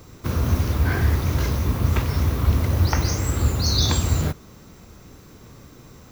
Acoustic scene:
park